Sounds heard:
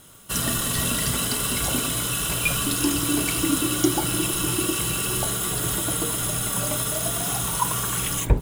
drip, fill (with liquid), trickle and dribble, sink (filling or washing), water tap and faucet, liquid, pour, domestic sounds and home sounds